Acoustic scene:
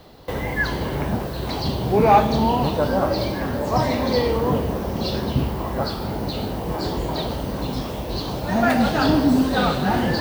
park